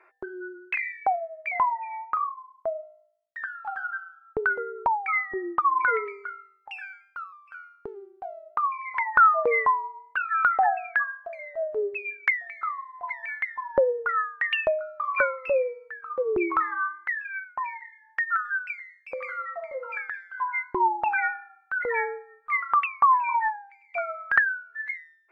This sample is part of the "Space Machine" sample pack. 2 minutes of pure ambient deep space atmosphere. Ping pong in space.
ambient, drone, experimental, reaktor, soundscape